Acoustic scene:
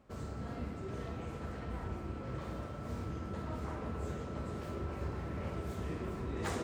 subway station